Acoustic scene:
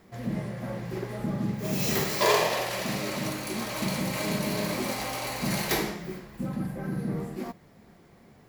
cafe